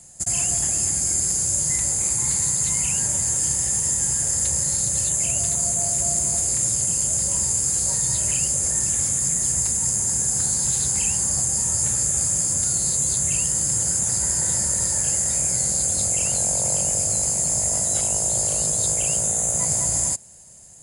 Crickets and birds in a field and trees on a quiet road.